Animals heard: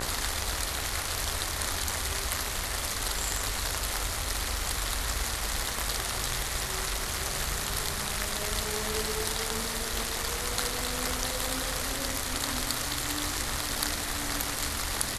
Brown Creeper